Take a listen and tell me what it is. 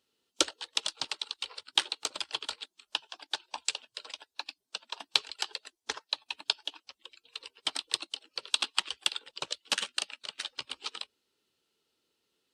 keyboard/Teclado typing/teclear 01 foley
Foley form a old keyboard with a NW-700